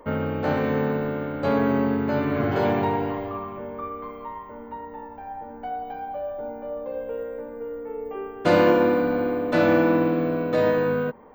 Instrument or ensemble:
solo piano